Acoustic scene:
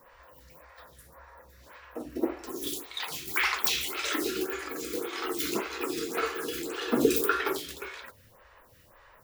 restroom